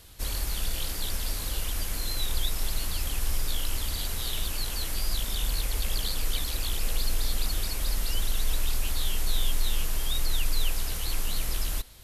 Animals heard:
Eurasian Skylark